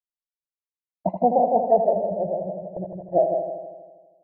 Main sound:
laughter